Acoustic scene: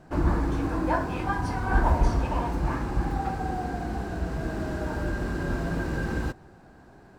subway